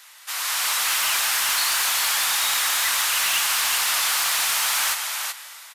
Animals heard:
Eastern Wood pewee, Red-eyed Vireo